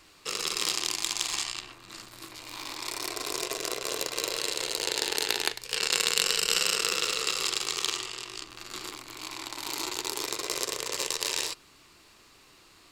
Foley recording of a goose-neck reading lamp lamp (you can bend it into any position and it will stay that way) mounted to a bed in a hotel room. Features a lot of groaning, clicking, bending, stretching, etc. Could be used for rope torsion sfx, pitched down for metal stress / strain / fatigue, clicking elements could be used for creature sounds.